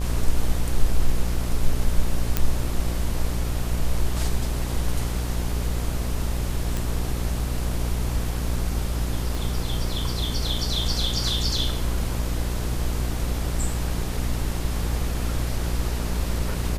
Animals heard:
Ovenbird